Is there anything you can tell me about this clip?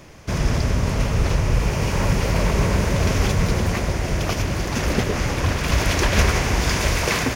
Sea Gurgles
Recording of the sea bashing into rocks at the shore into a little cave system. Used a 4 channel recording set up with two in-ear binaural microphones by Soundman and a Zoom H4n